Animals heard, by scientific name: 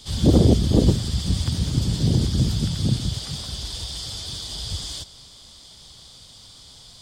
Psaltoda plaga